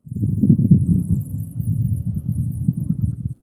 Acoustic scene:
park